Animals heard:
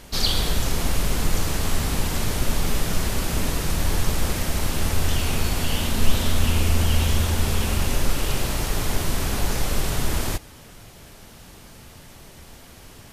Ovenbird, Scarlet Tanager